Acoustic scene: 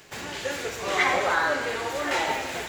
subway station